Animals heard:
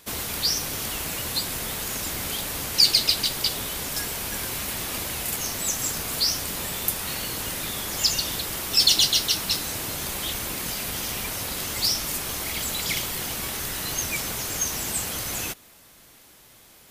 Baglafecht Weaver, Speckled Mousebird